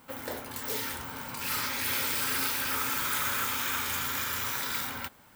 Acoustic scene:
restroom